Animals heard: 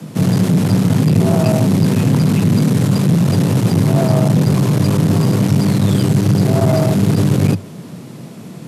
unidentified bird